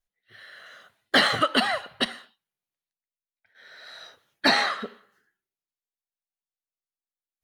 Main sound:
cough